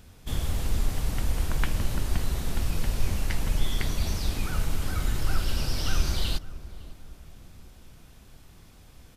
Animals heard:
American Crow, Black-throated Blue Warbler, Chestnut-sided Warbler, Ovenbird, Pine Warbler, Veery, Yellow-bellied Sapsucker